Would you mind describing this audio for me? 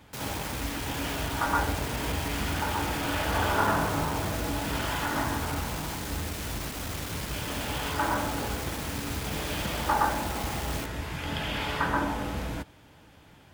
GGB suspender SE56SW
Contact mic recording of the Golden Gate Bridge in San Francisco, CA, USA at southeast suspender cluster #56. Recorded December 18, 2008 using a Sony PCM-D50 recorder with hand-held Fishman V100 piezo pickup and violin bridge.
bridge, cable, contact, contact-microphone, field-recording, Fishman, Golden-Gate-Bridge, piezo, sample, sony-pcm-d50, V100, wikiGong